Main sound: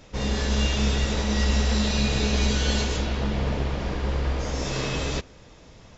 fan